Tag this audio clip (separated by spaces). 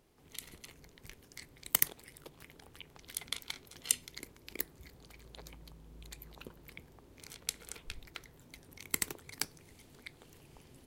cat animal catfood eating dry